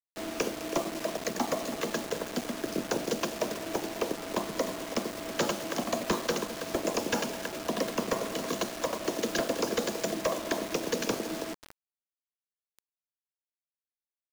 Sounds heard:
keyboard typing